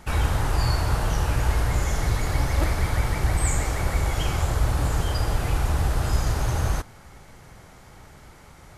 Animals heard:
Northern Cardinal, unidentified bird